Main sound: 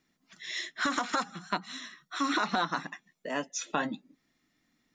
laughter